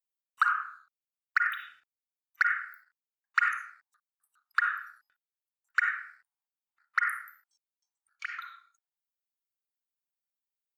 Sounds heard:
drip, liquid